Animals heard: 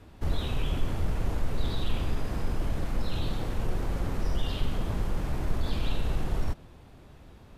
Red-eyed Vireo